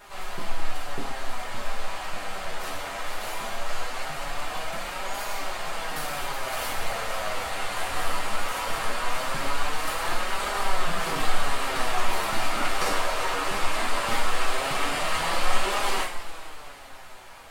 A walk / Paseo
Awaking in the nature, walking with my dog, discovering our footstep sounds on different ground… then the river, the water… birds beginning chanting and an old truck sounds far away.
Despertando en la naturaleza, dando un paseo con mi perro, descubriendo el sonido que producen nuestros pasos en distintos suelos… entonces llegamos al río, el agua… los pájaros comienzan a cantar y el sonido de un viejo camión se oye en la lejanía
Recorder: Tascam DR40 (internal mics – XY position – with windshield)
campo, pasos, naturaleza, tascam-Dr-40, phonography, montaa, cazorla, footsteps, walk, perro, nature, dog, paseo, field-recording, recorder